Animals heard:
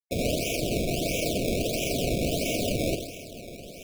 American Robin